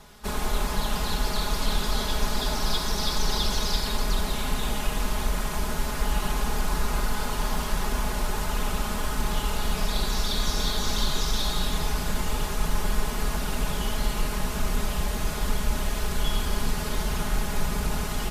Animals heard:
Ovenbird, Red-eyed Vireo